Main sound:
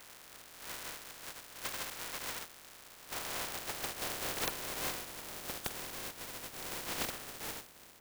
mosquito